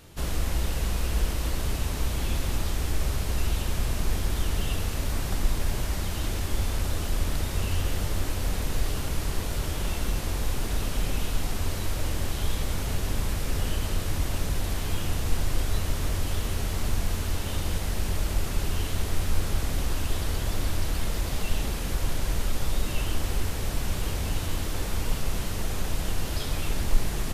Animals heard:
Blue-headed Vireo, Ovenbird, Yellow-bellied Flycatcher